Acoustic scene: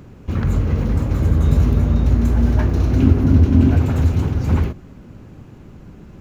bus